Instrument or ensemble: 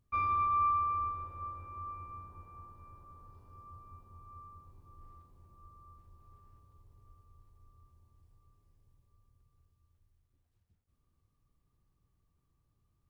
grand piano